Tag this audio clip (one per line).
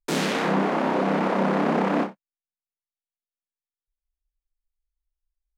bass
gritty
serum